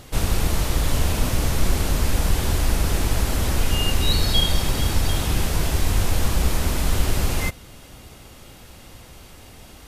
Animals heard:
Hermit Thrush